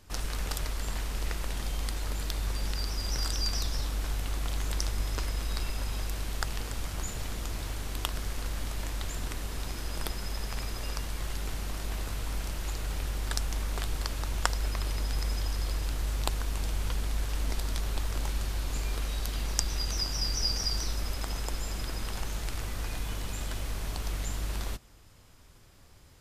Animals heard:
Dark-eyed Junco, Hermit Thrush, Yellow-rumped Warbler